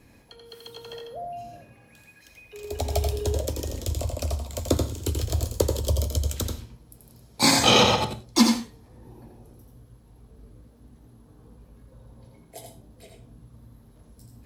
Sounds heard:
keyboard typing, phone ringing